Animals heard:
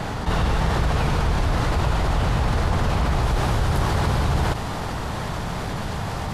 Blue Jay